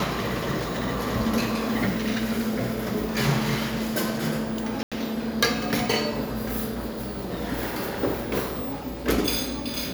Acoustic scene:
cafe